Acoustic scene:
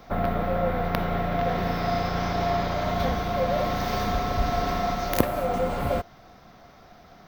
subway